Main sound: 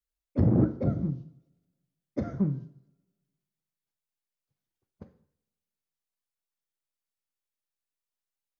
cough